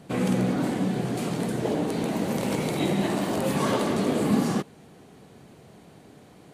34th Street Sound Subway Installation
Sounds of the art installation in 34th Street subway station as trains go past.
new, art, subway, atmosphere, ambient, ambience, field-recording, street, city, soundscape, 34th, trains, york, noise, installation, nyc